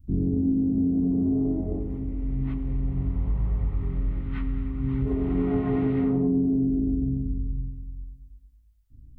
Dub Techno Loop
Loopable mutated electronic chord for dub techno. Deep electronica.
Please check up my commercial portfolio.
Your visits and listens will cheer me up!
Thank you.
ambient, dub, dub-techno, loop, melodic, sfx, sound-effect, techno